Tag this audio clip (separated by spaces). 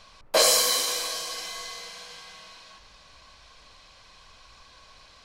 Pop recording Elementary sampling